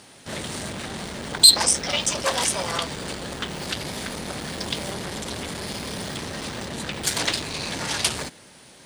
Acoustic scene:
bus